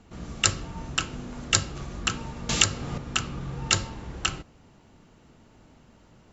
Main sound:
valve